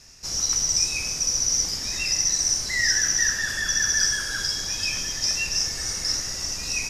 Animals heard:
Amazonian Barred-Woodcreeper, Amazonian Grosbeak, Buff-throated Woodcreeper, Grayish Mourner, Hauxwell's Thrush, Solitary Black Cacique